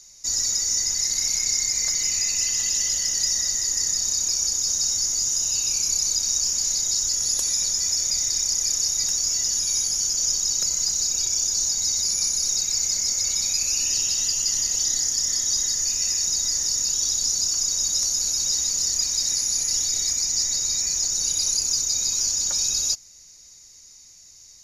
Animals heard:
Black-spotted Bare-eye, Goeldi's Antbird, Gray Antwren, Gray-fronted Dove, Hauxwell's Thrush, Rufous-fronted Antthrush, Striped Woodcreeper